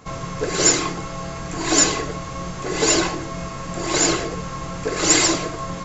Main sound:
slide rail